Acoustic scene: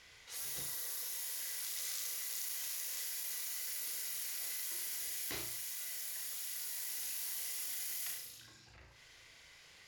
kitchen